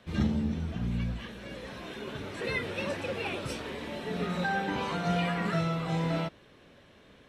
day of strzalkowo sound trest before key performance270610
27.06.2010: the Day of Strzalkowo village (village in Wielkopolska region in Poland). I was there because I conduct the ethnographic-journalist research about cultural activity for Ministerstwo Kultury i Dziedzictwa Narodowego (Polish Ministry of Culture and National Heritage). the Day of Strzalkowo is an annual fair but this year it was connected with two anniversaries (anniv. of local collective bank and local self-government).
the sound test before the key performance of famous Polish singer Maryla Rodowicz.